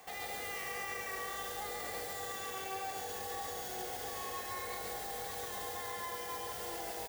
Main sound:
mosquito